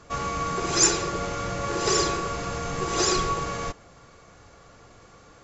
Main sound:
slide rail